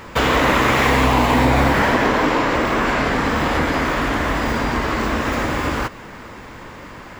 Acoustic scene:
street